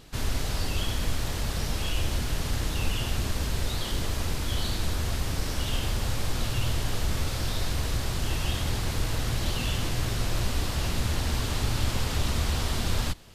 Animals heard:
Red-eyed Vireo